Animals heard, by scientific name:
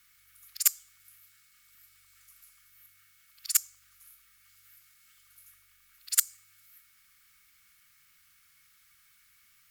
Parasteropleurus perezii